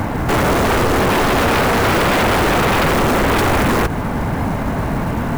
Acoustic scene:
residential area